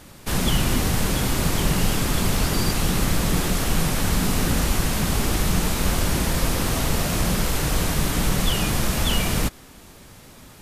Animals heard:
American Robin